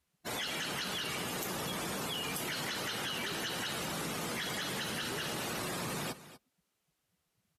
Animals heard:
American Robin, Steller's Jay